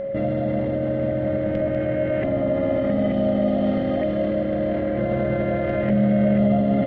A soft and relaxing sound made from Rhodes sounds, a lot of reverb, some granular synthesis and some pitch and speed adjustments. Perhaps a good intro to something.
ambient, granular, quiet, relaxing, sound-design